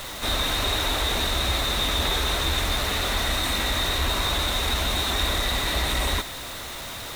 Costa Rica cloud forest at night
Night sounds recorded in the cloud forest in Monteverde Costa Rica. December 2015. Recorded on an iPhone.